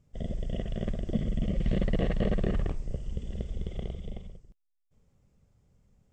I recorded my cat's purr, and transformed it into the breath of a monster or fantastic creature.. I followed these steps :
1. Importing my cat's purrs
2. Change speed: speed multiplier: 0.610, change percentage: -39,000
3. Change the height: from 43.109 to 30.176
4. Delete parts of the audio to avoid the "hum" effect
5. Generate a silence: 1sc
6. Fade in and out certain parts of the audio
7. Copy and paste parts of the audio in order to have a more efficient opening fade in the 2nd part of the audio